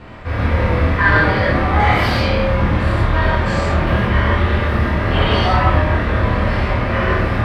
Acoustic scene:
subway